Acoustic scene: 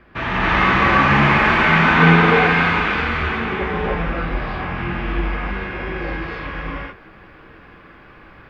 residential area